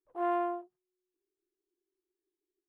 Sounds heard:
brass instrument, musical instrument, music